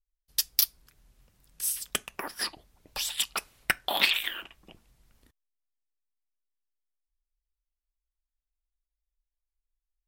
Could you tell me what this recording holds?
SquelchyEwok1 4b 135bpm
Beatbox creative sounds / loop
4 bar @ 135bpm
beatbox, creative, dare-19, loop